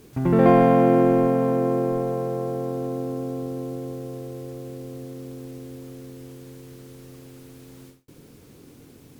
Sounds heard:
guitar, plucked string instrument, musical instrument, music